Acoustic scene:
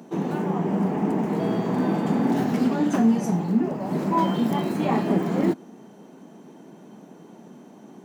bus